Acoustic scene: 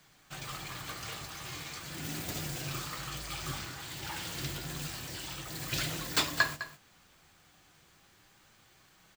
kitchen